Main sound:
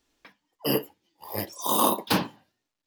throat clearing